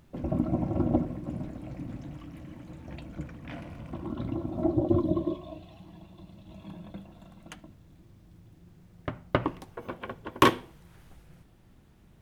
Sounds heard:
sink (filling or washing), domestic sounds and home sounds